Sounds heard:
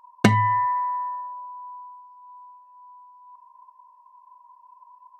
acoustic guitar, guitar, plucked string instrument, musical instrument, music